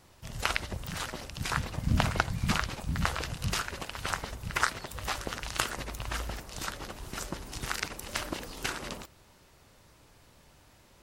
Footsteps, Gravel, A
Raw audio of footsteps on a pebbled gravel path with dirt, with some background ambience and occasional passing wind.
An example of how you might credit is by putting this in the description/credits: